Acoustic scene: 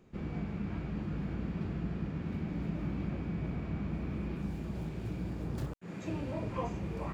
subway